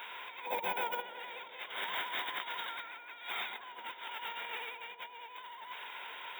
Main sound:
mosquito